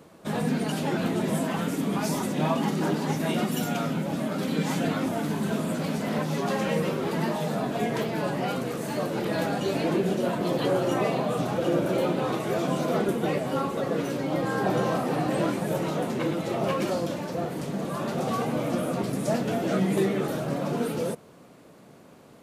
restaurant ambiance
these sounds were recorded on a rainy day in a garden of rastaurant